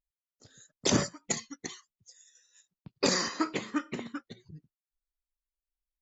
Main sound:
cough